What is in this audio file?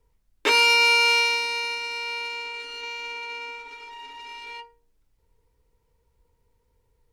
Violin - Asharp4 - bad-dynamics-decrescendo
Part of the Good-sounds dataset of monophonic instrumental sounds.
instrument::violin
note::Asharp
octave::4
midi note::58
good-sounds-id::1882
Intentionally played as an example of bad-dynamics-decrescendo